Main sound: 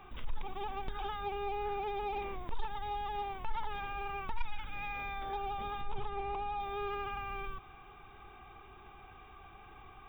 mosquito